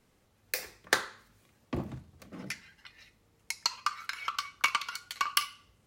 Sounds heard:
cutlery dishes